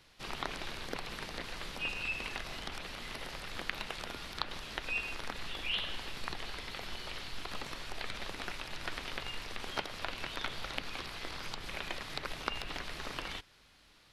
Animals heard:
Iiwi